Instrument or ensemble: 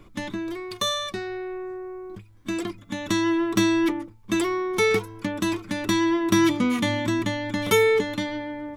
acoustic guitar